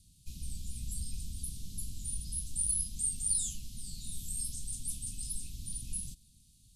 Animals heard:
Chestnut-capped Brushfinch, White-tipped Dove